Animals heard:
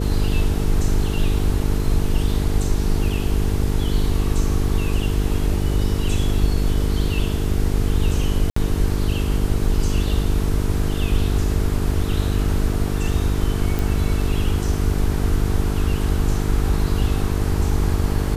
Eastern Chipmunk, Hermit Thrush, Red-eyed Vireo